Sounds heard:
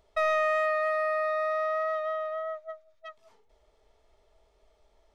wind instrument and woodwind instrument, musical instrument, music